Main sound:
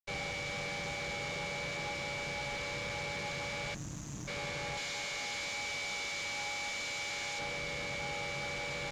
pump